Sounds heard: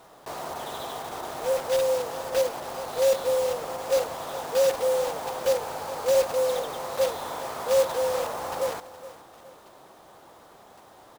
bird, wild animals, animal